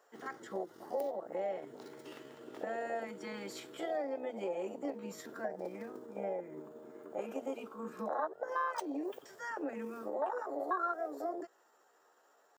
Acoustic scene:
car